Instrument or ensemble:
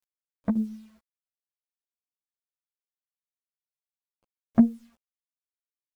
electric guitar